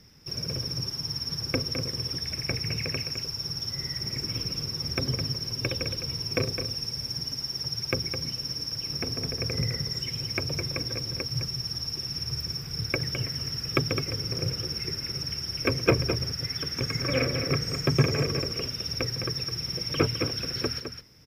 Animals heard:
African Bare-eyed Thrush, Red-cheeked Cordonbleu